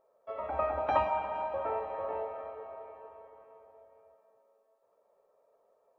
Fast phrase expressing a question mark or expectation.